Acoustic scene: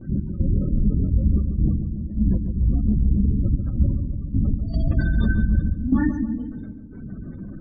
bus